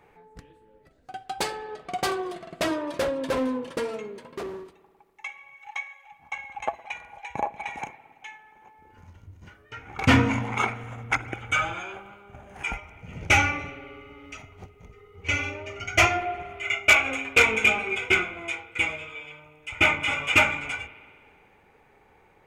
Constant Strum of Intonarumori
s, synthetic, horrible, sound